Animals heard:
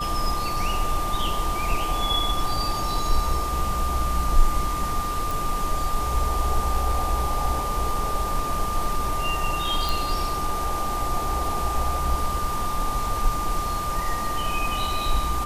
Black-throated Green Warbler, Hermit Thrush, Scarlet Tanager